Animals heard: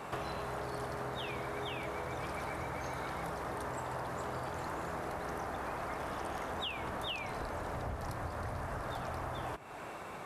Tufted Titmouse, White-breasted Nuthatch